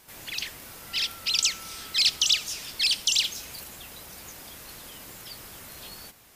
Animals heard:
White-browed Sparrow-Weaver